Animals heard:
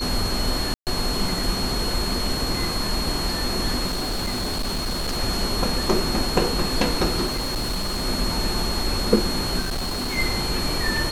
Yellow-backed Oriole